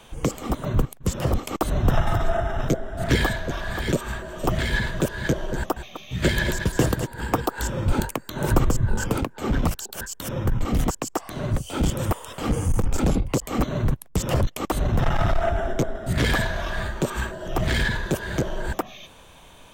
Ha, ha ha mix 2021-05-16--11.28.21
Ermmm....Growling laughter with nonsensical whispering